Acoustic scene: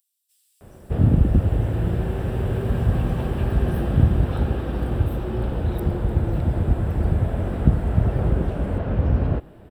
residential area